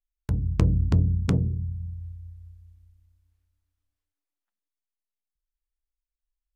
NATIVE DRUM QUADRUPLE STRIKE 05
This sample pack contains 9 short samples of a native north American hand drum of the kind used in a pow-wow gathering. There are four double strikes and five quadruple strikes. Source was captured with a Josephson C617 through NPNG preamp and Frontier Design Group converters into Pro Tools. Final edit in Cool Edit Pro.
indian, north-american, aboriginal, percussion, first-nations, ethnic, native, drum, hand, indigenous